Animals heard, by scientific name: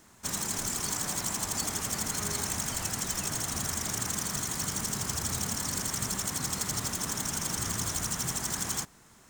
Omocestus viridulus